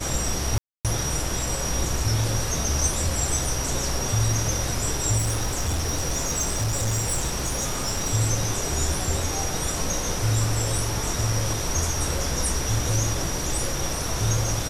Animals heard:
Andean Emerald